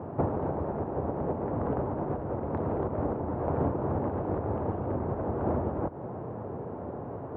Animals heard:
American Redstart